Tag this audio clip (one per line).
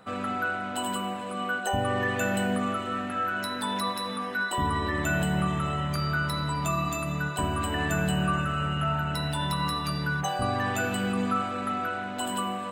snow
Christmas